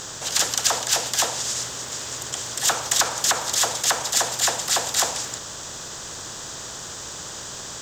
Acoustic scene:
kitchen